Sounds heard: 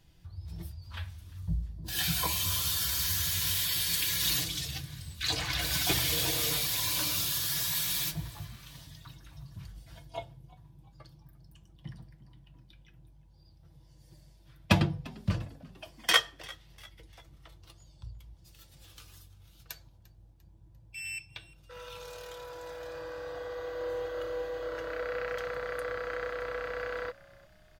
coffee machine, running water